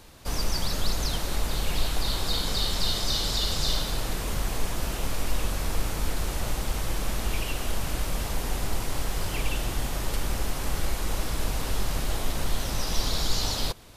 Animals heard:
Black-and-white Warbler, Chestnut-sided Warbler, Ovenbird, Red-eyed Vireo